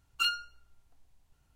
violin spiccato F5
violin, spiccato